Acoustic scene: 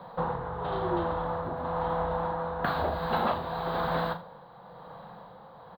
bus